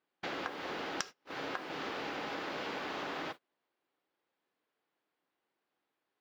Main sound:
valve